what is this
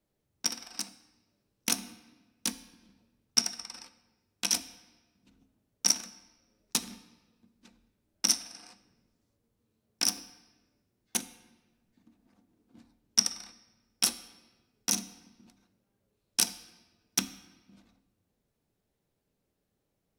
Placing plastic poker chips onto a wooden table.
poker-chips, poker, gambling